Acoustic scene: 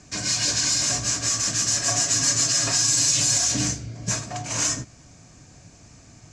kitchen